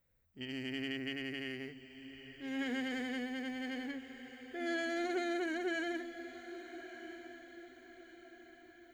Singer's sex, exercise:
male, long tones